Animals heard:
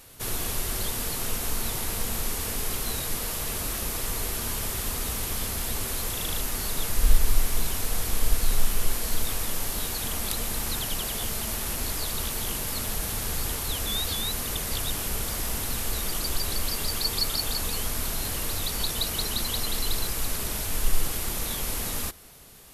Eurasian Skylark, Hawaii Amakihi